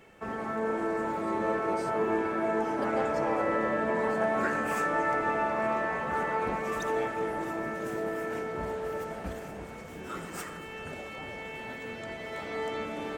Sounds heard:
musical instrument, music